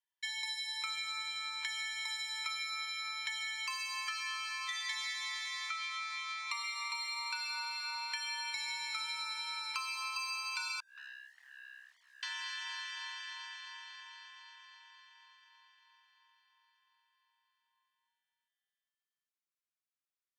jinglebell chime
chime, jinglebell